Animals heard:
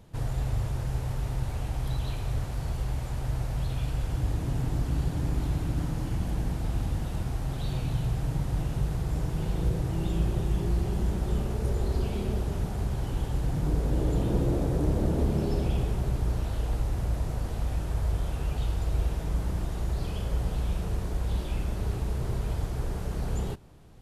Red-eyed Vireo